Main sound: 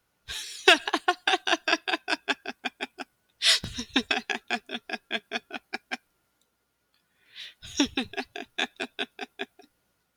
laughter